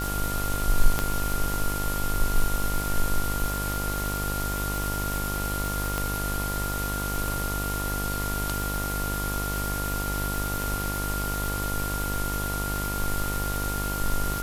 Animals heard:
Hawaii Amakihi